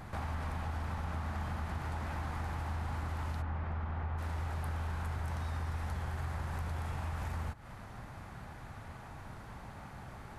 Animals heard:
Gray Catbird